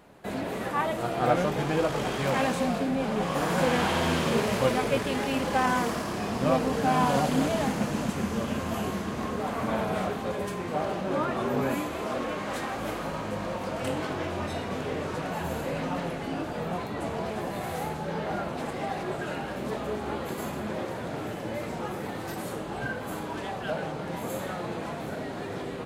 160716 HSN spanish plaza
Spanish Puerto Cudillero on a Saturday evening. People talking vividly. A car passes by.
voices, Asturias, Spain, field-recording, crowd, harbor, street, people